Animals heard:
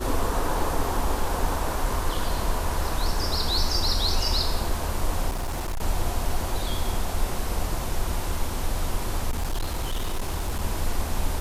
Common Yellowthroat, Red-eyed Vireo